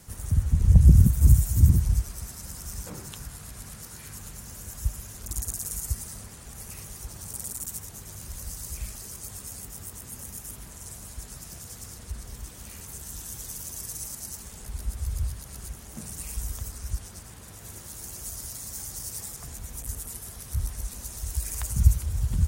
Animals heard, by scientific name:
Pseudochorthippus parallelus